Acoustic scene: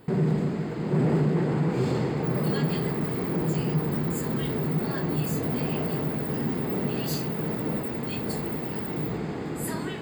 subway